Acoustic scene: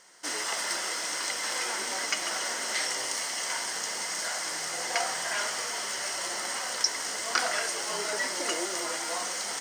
restaurant